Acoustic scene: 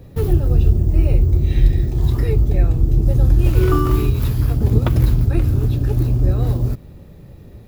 car